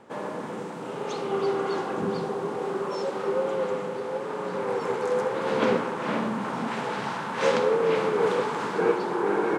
Deer rut - Brame Cerf
OKM II binaural capsules
ZoomH5
Senheiser MKE600
cerfs, animals, ambient, deer, field-recording, nature